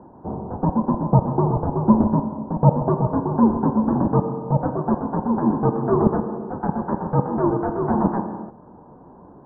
A strange rhythmic sound. I have not saved any presets or made any records. I do not remember how the sound was created. I think it was most likely made in Ableton Live.
This pack contains various similar sounds created during the same session.
rhythmic, synthetic, delay, echo, synthesized, strange